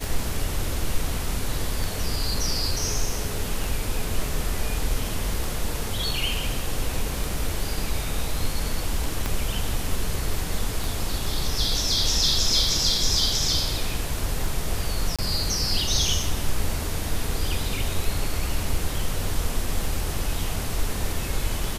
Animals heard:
Black-throated Blue Warbler, Eastern Wood pewee, Ovenbird, Red-eyed Vireo